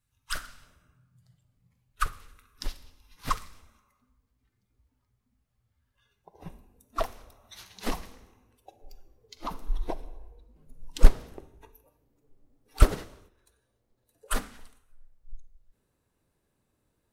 This sound is a katana sword being swung close to the microphone it was recorded in a gym. It was recorded using a Zoom H1 with foam windscreen attached. The clip was cleaned up (removed air condition sound) in Adobe Audition CS6. You can hear some handling of the sword at some points. Some swings have a higher pitch than others but this is the real thing.
sword-slash, swoosh, martial, weapon